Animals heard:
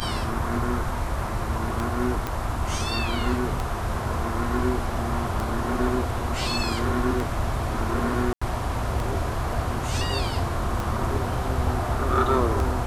Gray Catbird